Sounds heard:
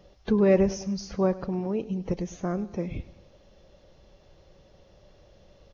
human voice